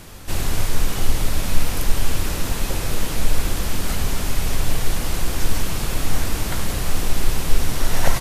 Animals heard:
Black-throated Green Warbler